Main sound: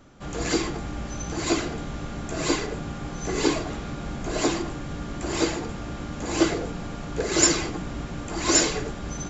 slide rail